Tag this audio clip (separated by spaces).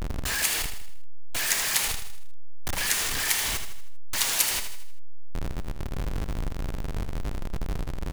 load cock action mossberg-12-gauge gun mossberg 12-gauge weapon rifle reload shotgun pump-action mossberg-12-bore